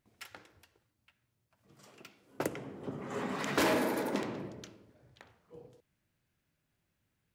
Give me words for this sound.
Projector screen retracted
Retracting a pull-down projector screen
projector, pull-down, screen